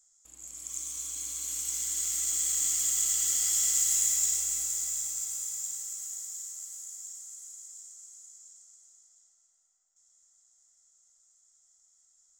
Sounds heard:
rattle (instrument), percussion, musical instrument, music